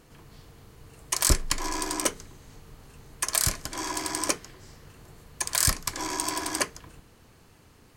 Telephone Dialing
This is a recording of an old black rotary telephone sounds. The sounds are first the handset being lifted, then the top switches being pressed, then the handset returned. This is then followed by the dial sounds starting with 1 then going all the way through to 0.
By editing using the sounds a complete telephone process can be created.
Recorded using ZOOM H2
british-telephone-dialing-sounds, old-style-telephone-sounds, rotary-telephone-sounds, telephone-SFX